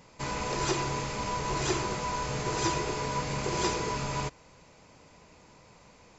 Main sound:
slide rail